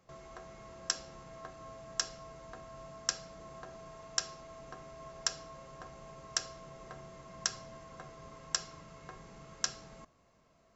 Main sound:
valve